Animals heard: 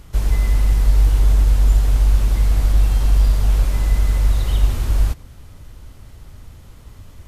Blue Jay, Hermit Thrush, Red-eyed Vireo